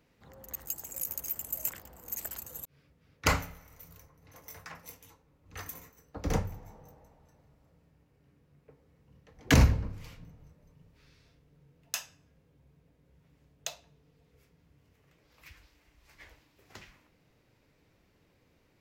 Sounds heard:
door open close, footsteps, keychain, light switch